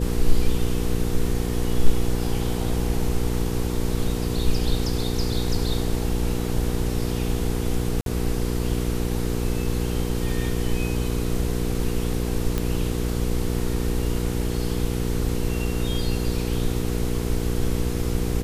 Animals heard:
Hermit Thrush, Ovenbird